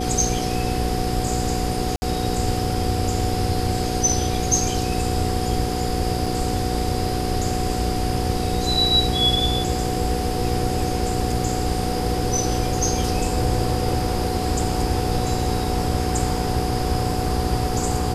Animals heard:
Black-capped Chickadee, unidentified bird